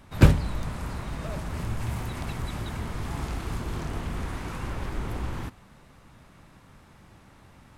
Mall Macys Outside transition
Part of the Dallas-Toulon exchange project.
Time: April 1st 2011, 12:46
Recording from inside the mall to inside Macy's (clothing store). Go down escalator stairs and out the store to the parking lot.
Density: 4
Polyphony: 5
Chaos/order: 3
Busyness: 4
transition, field-recording, mall, store, parking, dallas, outdoor, indoor